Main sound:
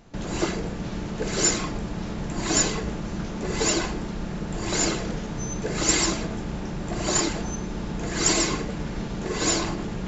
slide rail